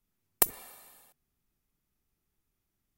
Shell Casing 4
Various Gun effects I created using:
different Snare drums and floor toms
Light Switch for trigger click
throwing coins into a bowl recorded with a contact mic for shell casings
casing, guns, shell